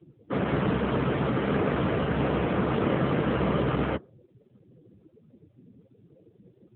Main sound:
fan